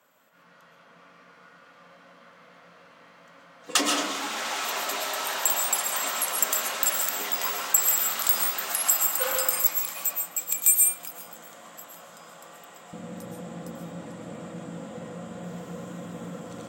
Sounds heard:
keychain, toilet flushing